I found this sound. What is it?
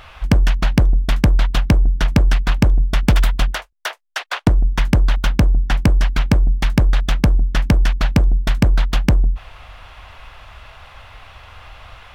A dark driving drum loop with lots of syncopated components.
[BPM: ]
[Key: F minor]